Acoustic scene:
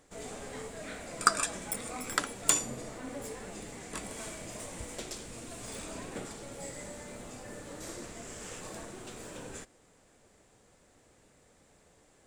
restaurant